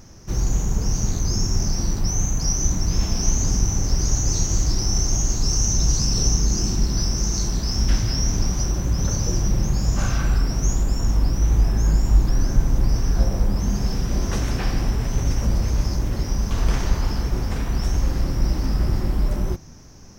summer evening in town
For all of you, who live in the northern hemisphere: here is something of things to come. Mind you, the recording sounds pretty low-fi...but I love those swifts.